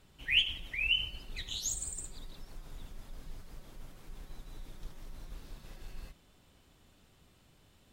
blackbird wood pigeon
A blackbird sings in my garden in the long hot English summer of 2006. A wood pigeon can be heard in the background. Minidisc recording.
pigeon, birdsong, atmosphere, wood, bird, ambience, blackbird, field-recording